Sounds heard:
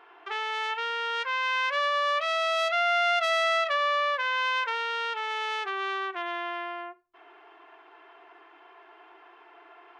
trumpet, brass instrument, musical instrument, music